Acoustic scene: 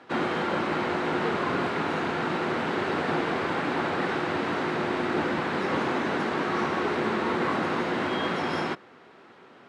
subway station